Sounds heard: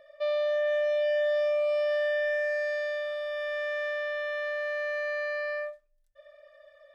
wind instrument and woodwind instrument, musical instrument, music